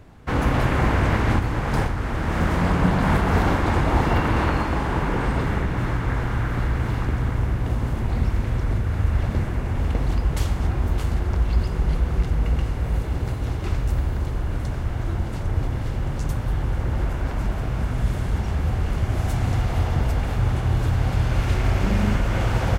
Door Open to Traffic
door, open, traffic